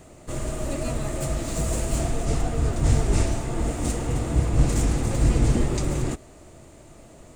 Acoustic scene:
subway